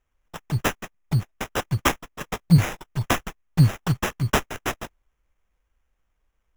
Beat box 98BPM 02 mono
A lofi beatbox percussion loop at 98 BPM.
89BMP, 98-BPM, beatboxing, drums, lofi, loop, mono, percussion, rhythm